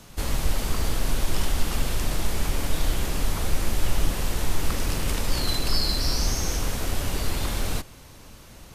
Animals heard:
Black-throated Blue Warbler